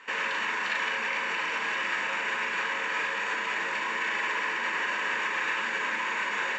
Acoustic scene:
car